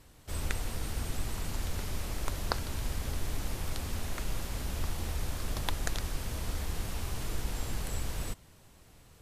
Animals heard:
Golden-crowned Kinglet